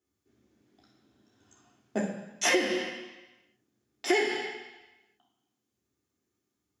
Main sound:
sneeze